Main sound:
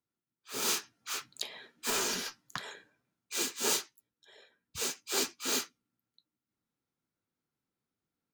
sniff